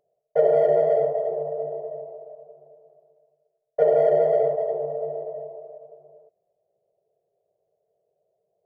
sonar submarine radar deepsea hydrogen skyline com
Quicker sonar pings with a shorter decay.
Made in FL Studio 10
aquatic, deep-sea, depth, navy, ping, sea, sonar, sub, submarine, underwater